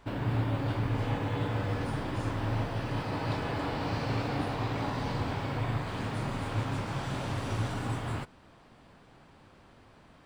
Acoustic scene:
residential area